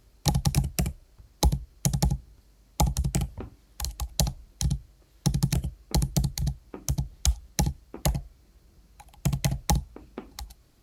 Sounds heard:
keyboard typing